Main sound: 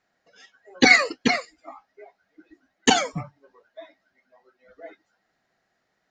cough